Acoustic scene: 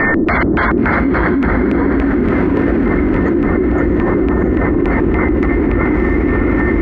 residential area